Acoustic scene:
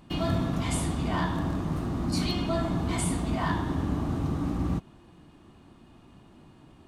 subway